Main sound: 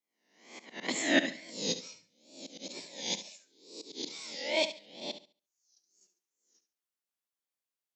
cough